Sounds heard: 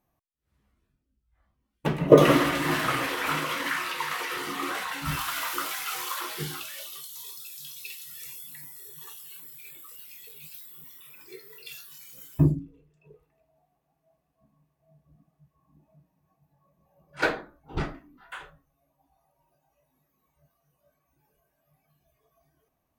door open close, running water, toilet flushing